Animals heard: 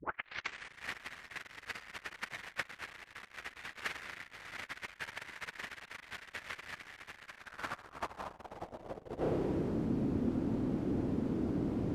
Black-throated Green Warbler